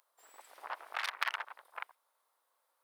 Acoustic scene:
residential area